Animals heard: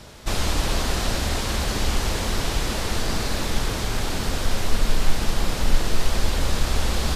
Eastern Wood pewee